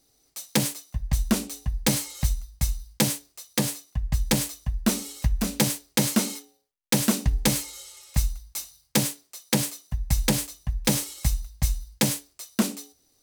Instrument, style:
drum kit, funk